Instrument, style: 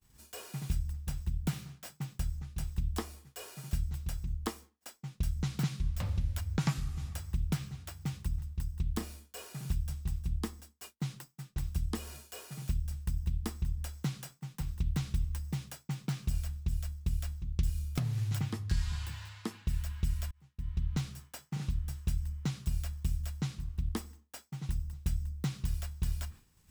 drum kit, funk